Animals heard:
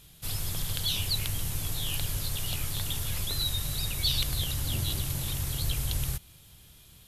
Eurasian Skylark, Hawaii Amakihi